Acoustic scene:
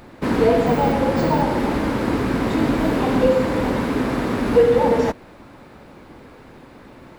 subway station